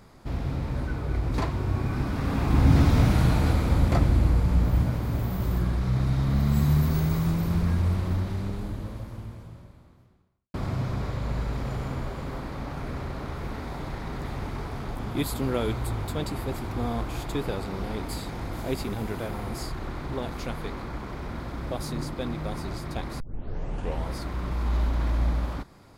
Traffic recorded 1 metre from traffic lights o/s Euston Station, Euston Rd, London, Uk. 1750 hours, March 2008. Edirol R1 using internal microphones. Normalised in Adobe Audition. Stereo. NOTE location voice tag on end of recording